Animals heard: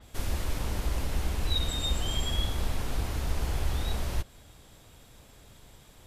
Black-capped Chickadee, Yellow-bellied Flycatcher